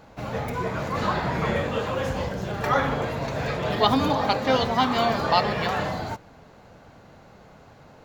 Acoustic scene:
restaurant